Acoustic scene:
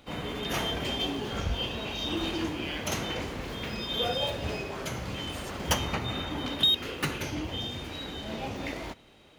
subway station